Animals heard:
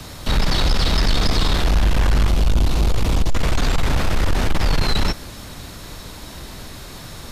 Black-throated Blue Warbler, Blackburnian Warbler, Ovenbird